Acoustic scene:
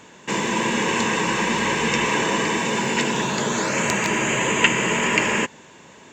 car